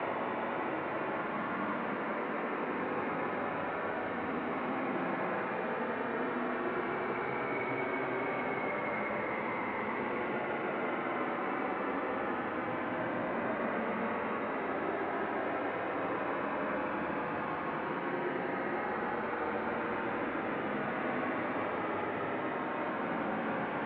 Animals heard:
Rufous-collared Sparrow